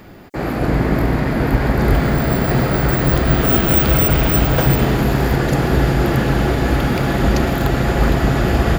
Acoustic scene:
street